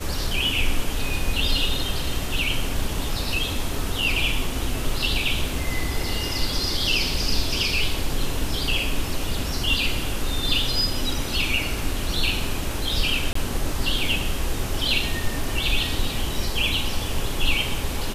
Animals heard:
Hermit Thrush, Ovenbird, Red-eyed Vireo